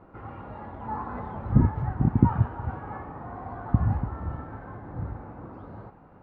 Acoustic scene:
park